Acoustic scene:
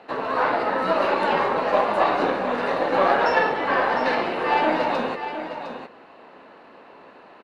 cafe